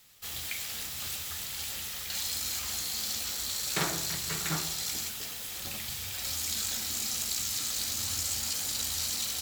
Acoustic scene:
restroom